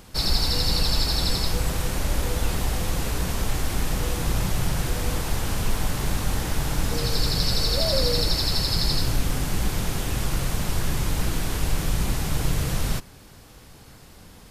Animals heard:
Dark-eyed Junco, Golden-crowned Kinglet, Mourning Dove